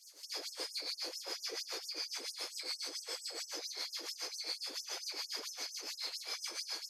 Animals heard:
unidentified bird